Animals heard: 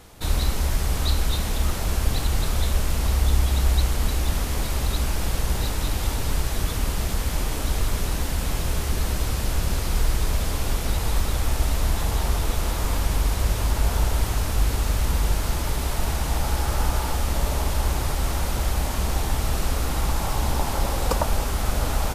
Red Crossbill